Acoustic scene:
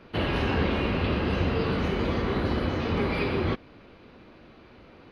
subway station